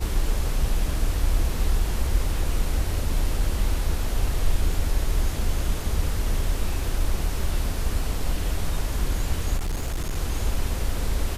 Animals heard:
Black-and-white Warbler